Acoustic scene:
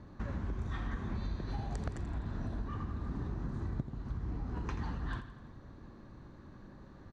park